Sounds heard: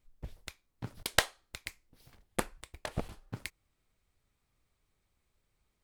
clapping, hands